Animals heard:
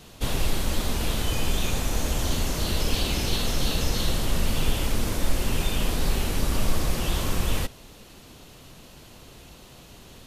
Black-and-white Warbler, Ovenbird, Red-eyed Vireo, Wood Thrush